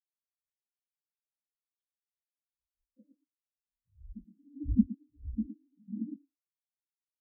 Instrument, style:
drum kit, rock